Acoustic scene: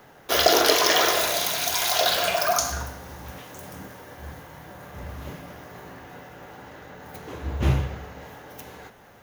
restroom